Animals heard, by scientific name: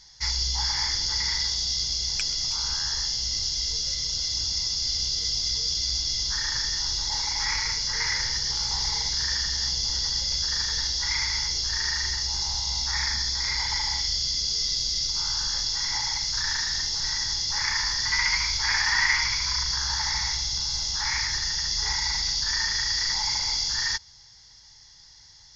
Boana albopunctata